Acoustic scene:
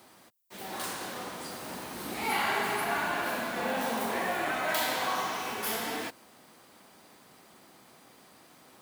subway station